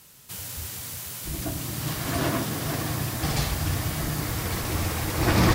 INT .45 ACP Handgun with Target rack recall
During the recording there are a couple shell casing that can be heard hitting the floor. There is a long break after the final shot before the target is recalled on the automatic rail system. There is a slightly echo-y natural reverberation to the gun range. Other than that the recording is very quiet in-between shots and each shot sound was allowed to dissipate before another round was fired.
bullet, bullet-casing, gun, gun-shots, interior, mono, pistol, shots, sound-effect, target-rail, weapon